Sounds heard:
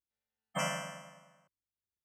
keyboard (musical), musical instrument, music